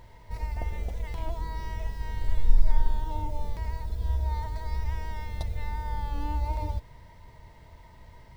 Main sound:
mosquito